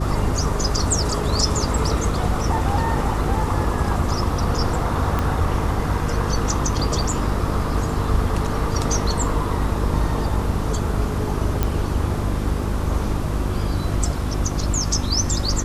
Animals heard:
Rufous-capped Warbler